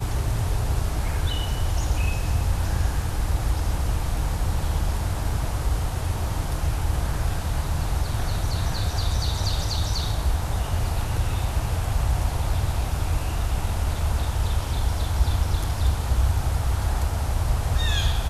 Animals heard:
Blue Jay, Gray Catbird, Ovenbird